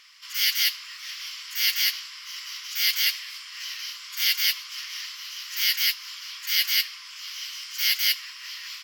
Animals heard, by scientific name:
Pterophylla camellifolia